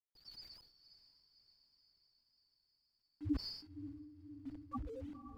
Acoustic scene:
kitchen